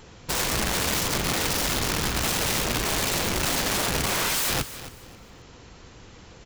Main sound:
slide rail